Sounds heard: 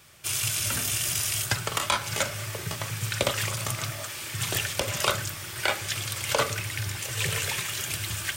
cutlery dishes, running water